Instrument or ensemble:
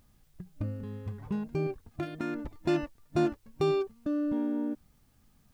acoustic guitar